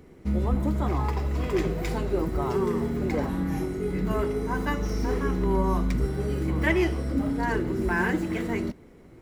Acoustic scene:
crowded indoor